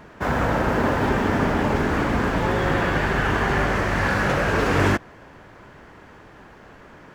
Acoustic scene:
street